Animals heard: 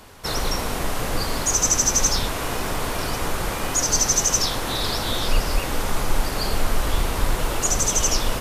Dusky Flycatcher, MacGillivray's Warbler, Mountain Chickadee, Red-breasted Nuthatch